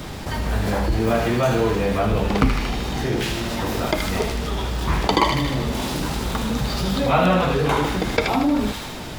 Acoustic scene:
restaurant